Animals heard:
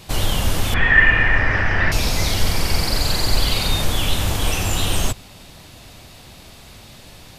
Black-capped Chickadee, Blackburnian Warbler, Chestnut-sided Warbler, Pine Warbler, Scarlet Tanager, Wood Thrush